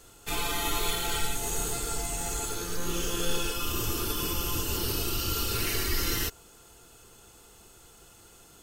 Longer sequences made with image synth using fractals, graphs and other manipulated images. File name usually describes the sound...
image, space, synth